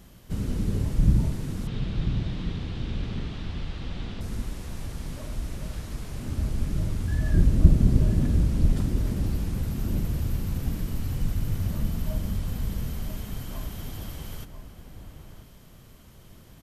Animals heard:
Long-tailed Manakin